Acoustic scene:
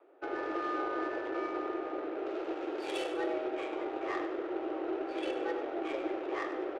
subway